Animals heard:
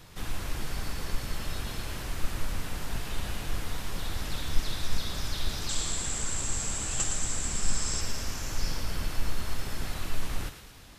Dark-eyed Junco, Northern Parula, Ovenbird